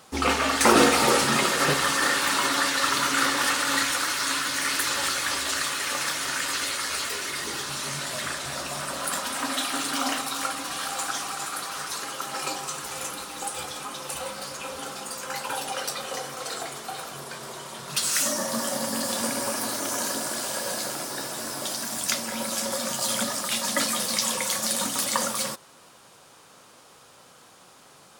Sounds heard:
running water, toilet flushing